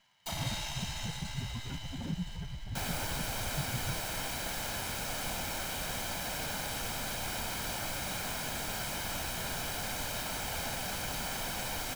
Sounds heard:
crash cymbal, cymbal, percussion, musical instrument, music